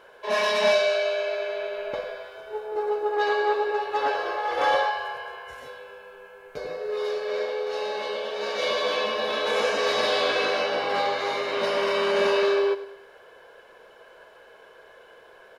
UFIP Ritmo Bounce Ride Medium 18 Inch Cymbal (Vintage Italian Rotocasted)
Vintage cymbal, probably from the 70s, made by Italian "Ear Crafted - Hand Made" company UFIP. I'm demo playing it, mono recorded in a dry room (Q-Factory rehearsal space in Amsterdam) with Shure SM58 going into MOTU Ultralite MK3. Some limiting.
rhythm, drums, drum, cymbal, crash, rhythmic, handmade, cymbals, UFIP, swing